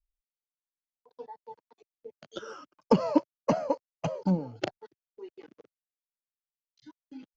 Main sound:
cough